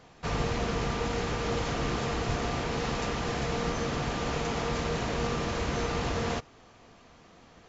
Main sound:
fan